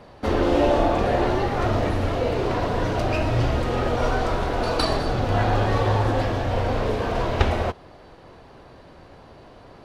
walking on the piano floor at mall.